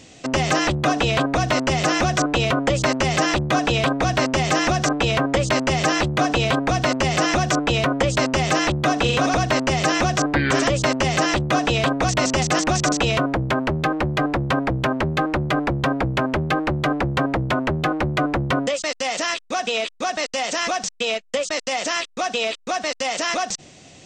Tribute to Weasel Buster Tribe (kickbass without kick music with a sliced voice)